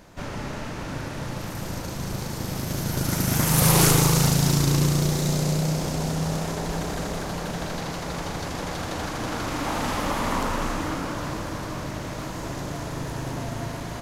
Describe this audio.
Light traffic recorded by TASCAM DR-100 at the corner of a small square, edited in Sound Forge and Adobe Audition
City, field, Street